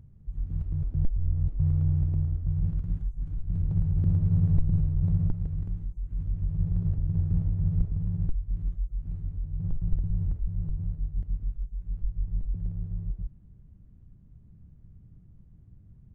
Machinery BN
Various artificially created machine or machinery sounds.
Made on Knoppix Linux with amSynth, Sine generator, Ladspa and LV2 filters. A Virtual keyboard also used for achieving different tones.
Machinery, Machine, Mechanical, SyntheticAmbience, Factory